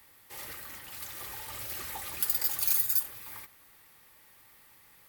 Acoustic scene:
kitchen